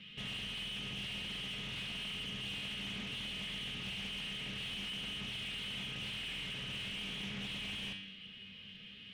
Fan Melbourne Central Subwsy Toilet
Field-Recording, Station, Train